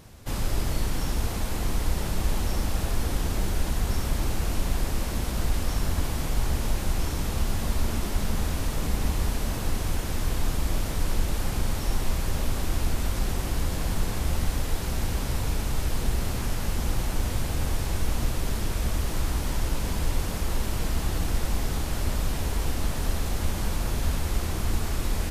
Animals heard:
Black-throated Green Warbler